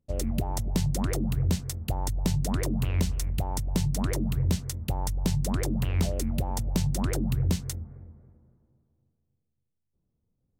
DnBbassline160bpm2+beat
Dark, acidic drum & bass bassline variations with beats at 160BPM
dnb, dark, lfo, beat, 160bpm, bassline, acid